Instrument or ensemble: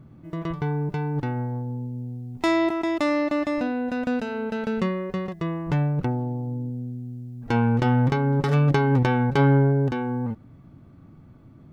acoustic guitar